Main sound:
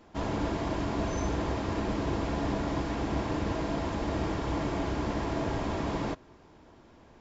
fan